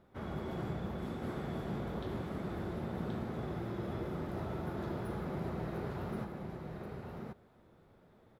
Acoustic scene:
subway station